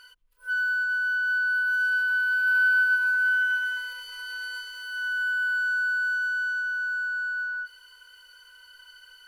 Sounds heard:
wind instrument and woodwind instrument, musical instrument, music